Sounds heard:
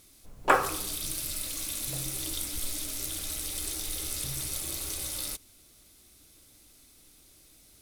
water tap and faucet, liquid, domestic sounds and home sounds